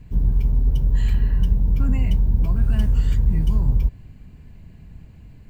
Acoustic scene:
car